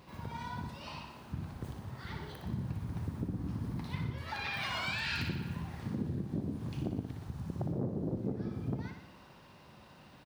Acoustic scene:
residential area